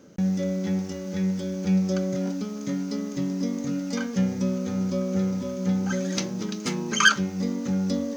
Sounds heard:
acoustic guitar, guitar, plucked string instrument, musical instrument, music